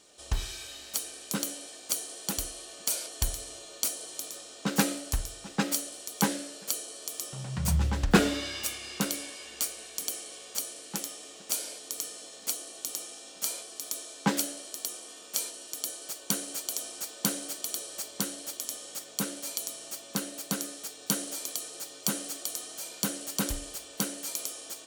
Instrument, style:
drum kit, jazz